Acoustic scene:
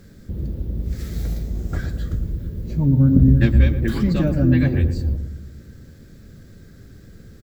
car